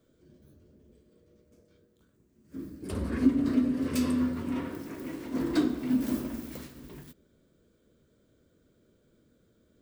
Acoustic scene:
elevator